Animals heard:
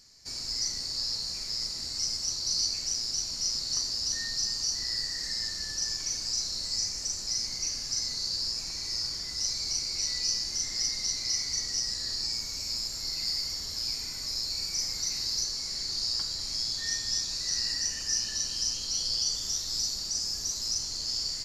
Black-faced Antthrush, Dusky-capped Greenlet, Dusky-throated Antshrike, Hauxwell's Thrush, unidentified bird